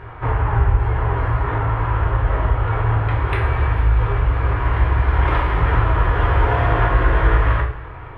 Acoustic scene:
residential area